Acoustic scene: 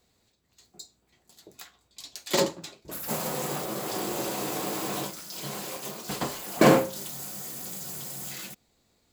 kitchen